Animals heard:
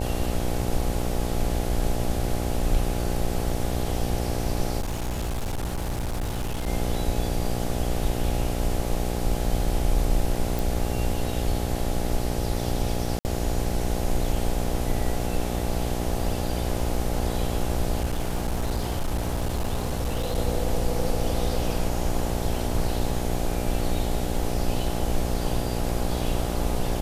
Black-throated Blue Warbler, Black-throated Green Warbler, Hermit Thrush, Red-eyed Vireo